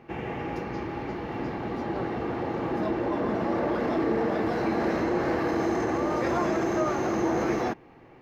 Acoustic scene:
subway